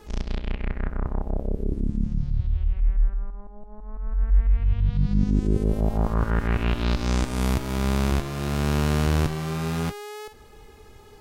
Flutter Down+Motor up 2PulseRISE
DSI prophet08 fx designs
sweeps, rises, prophet, house, fx